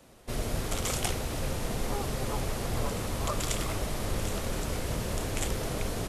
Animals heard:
Canada Goose